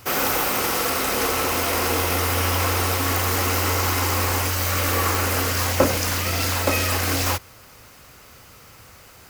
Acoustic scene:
restroom